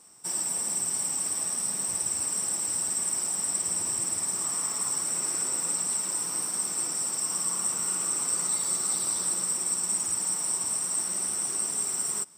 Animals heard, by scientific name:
Allonemobius allardi